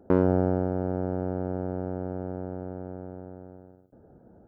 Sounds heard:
keyboard (musical), musical instrument, music